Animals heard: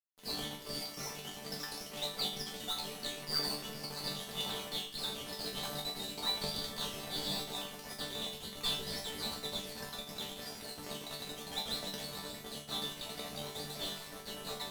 Eurasian Skylark